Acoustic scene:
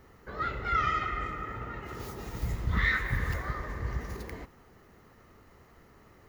residential area